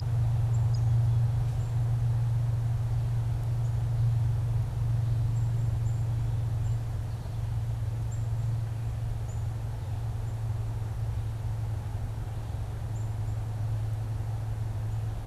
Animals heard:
Black-capped Chickadee